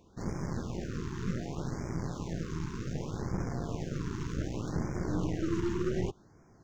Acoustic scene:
subway